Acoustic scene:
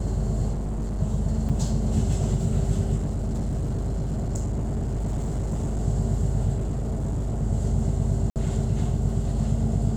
bus